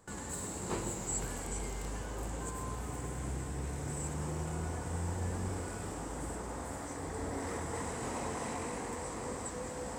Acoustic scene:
street